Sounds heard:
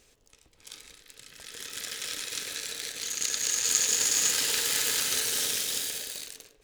rattle (instrument), percussion, musical instrument, music